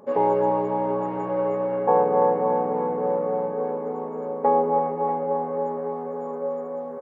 Old remix of this Rhodes piano sample that I felt needed a reupload.
License -
ambient, atmosphere, dance, delay, drums, effect, electronic, loop, loopmusic, Mix, music, pad, piano, recording, reverb, sound, space, stab, synth, trance